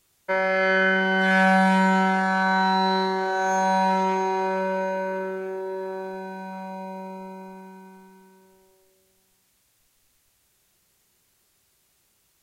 A drone-like sound, made with Absynth.
industrial, spooky, tone, mechanical, moving, drone, eerie